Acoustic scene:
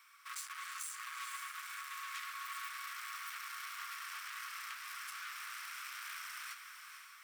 subway